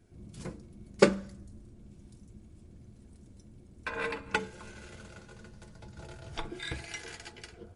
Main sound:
fire